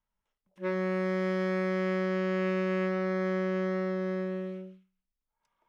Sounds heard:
wind instrument and woodwind instrument, musical instrument, music